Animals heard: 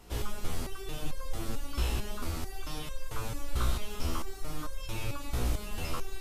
Red-eyed Vireo, Unknown Mammal